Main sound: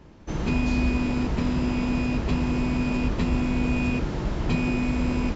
slide rail